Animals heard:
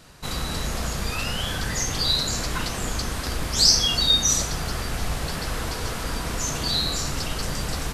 Clay-colored Thrush, Orange-billed Nightingale-Thrush